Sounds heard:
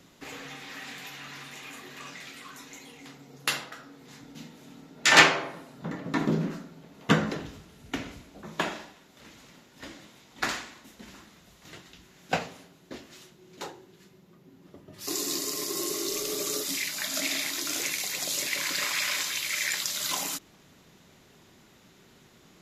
door open close, footsteps, light switch, running water, toilet flushing